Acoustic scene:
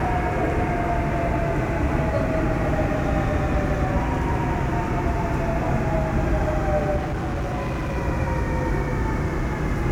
subway